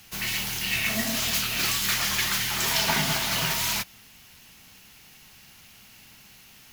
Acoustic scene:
restroom